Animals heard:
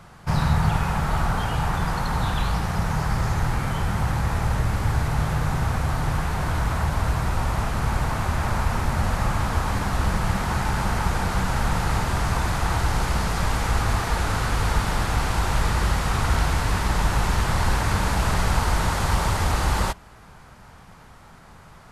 Gray Catbird